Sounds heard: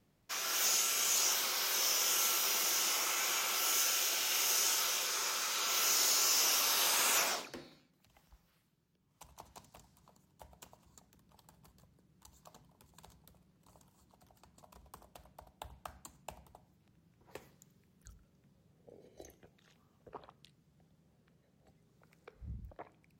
keyboard typing, vacuum cleaner